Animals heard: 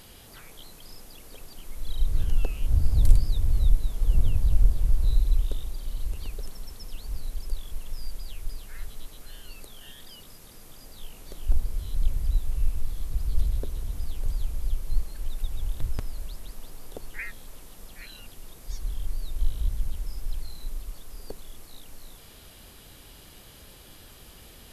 Chinese Hwamei, Eurasian Skylark, Hawaii Amakihi